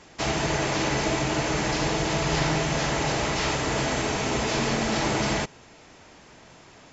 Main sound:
fan